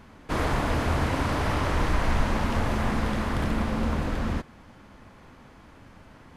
City Street Sounds - Auckland, New Zealand
This was recorded standing right next to the road on Quay Street in Auckland, New Zealand. Recorded on Wednesday 17th June 2015 at 4pm. It was a cloudy day with no rain.
You can hear cars driving past, people talking in the distance, footsteps and seagulls.